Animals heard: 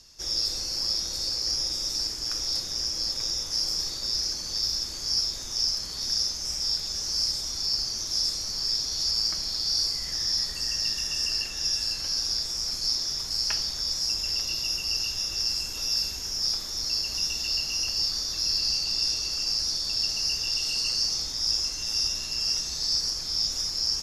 Buff-throated Woodcreeper, Thrush-like Wren